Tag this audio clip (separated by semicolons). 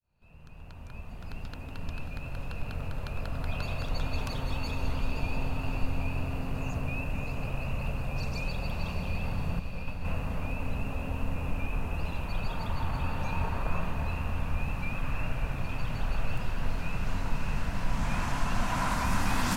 outdoor; outsidesound; ambience